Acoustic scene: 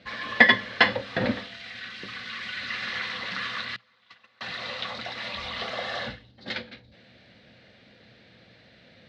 kitchen